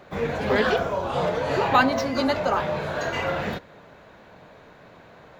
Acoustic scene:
crowded indoor